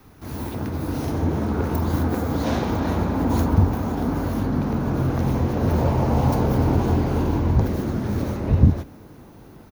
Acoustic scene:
street